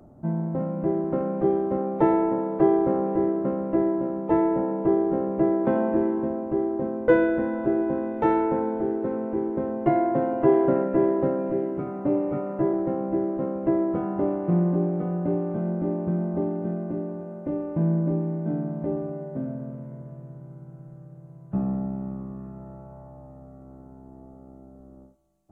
Ambient Piano Music #1
Ambient soft piano music.
Made using
• M-Audio Oxygen 61
• FL Studio
• Independence VST
I'm fine if you use this in a for-profit project, as long as you credit.
grand, keyboard, music, piano, soft, multisample, synth, ambient